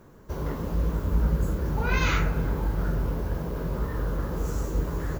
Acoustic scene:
residential area